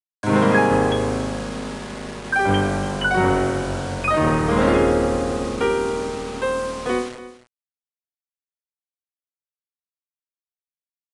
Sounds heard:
piano, keyboard (musical), musical instrument, music